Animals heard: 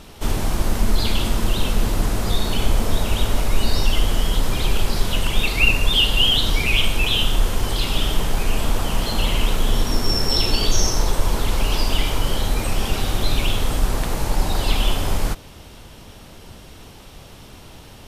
Black-capped Chickadee, Black-throated Green Warbler, Red-eyed Vireo, Scarlet Tanager